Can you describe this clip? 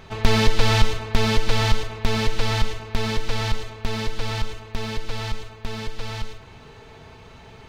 Action Intro
Original Action Musical Promo Intro/Outro.